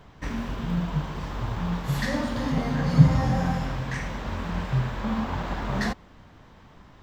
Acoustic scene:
cafe